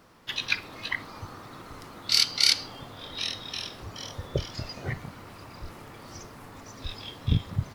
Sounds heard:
bird vocalization and bird call and bird song, bird, wild animals, animal